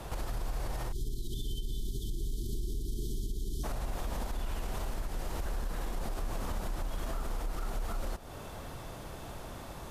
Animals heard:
American Crow, Blue-headed Vireo, Hermit Thrush